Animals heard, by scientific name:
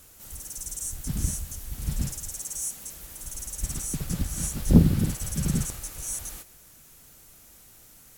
Amphipsalta cingulata